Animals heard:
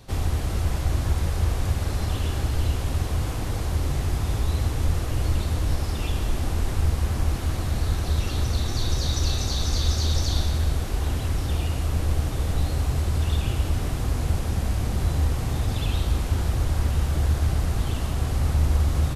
Ovenbird, Red-eyed Vireo